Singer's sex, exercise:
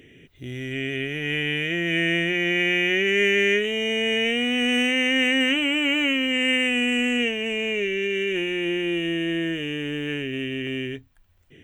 male, scales